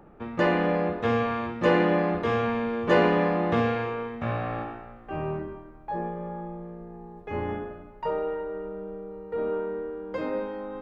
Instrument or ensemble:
solo piano